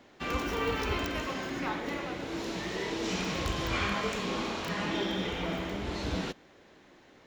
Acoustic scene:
subway station